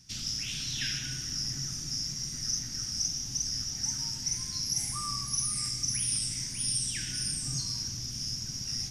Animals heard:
Gray Antbird, Screaming Piha, Thrush-like Wren